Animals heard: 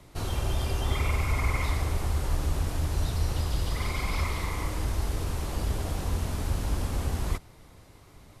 Northern Waterthrush